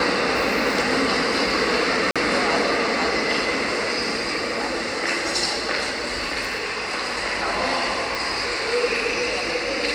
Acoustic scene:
subway station